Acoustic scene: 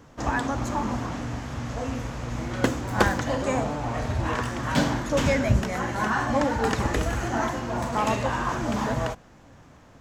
restaurant